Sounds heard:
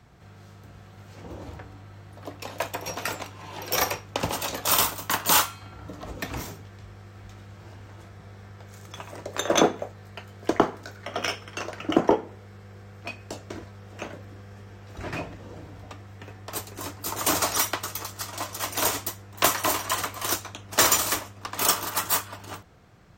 cutlery dishes, microwave, wardrobe drawer open close